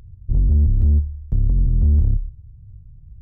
90 Subatomik Bassline 07
fresh rumblin basslines-good for lofi hiphop
atomic, bassline, series, electro, free, grungy, loop, hiphop, sound